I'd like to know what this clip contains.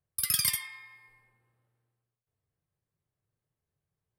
The sound of an egg slice cutter. I've 'played' an arpeggio on the strings of it. Recorded with an AKG C2000b.
slice, egg, kitchen, string, cutter